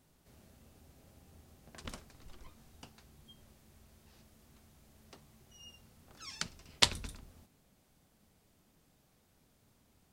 hollow wood door open then close
this is my bedroom door opening and then closeting. it was recorded with a sennheiser e835 dynamic microphone, and a behringer tube ultragain mic100 preamp.
close-door, door, wood, wood-door